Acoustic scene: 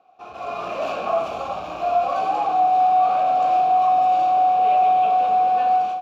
cafe